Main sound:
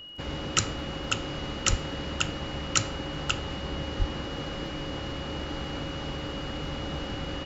valve